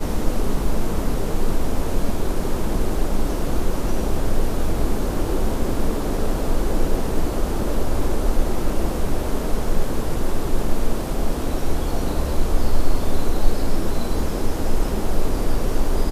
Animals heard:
Winter Wren